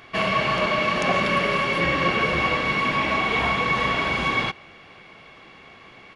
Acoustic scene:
subway station